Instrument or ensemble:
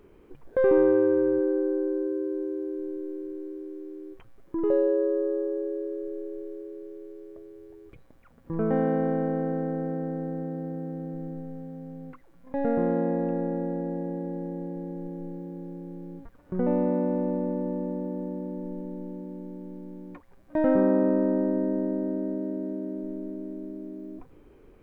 electric guitar